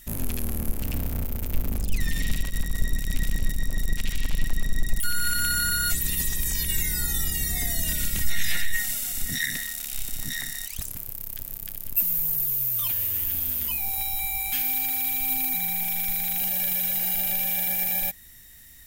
Fx Glitch 3
3, fx, glitch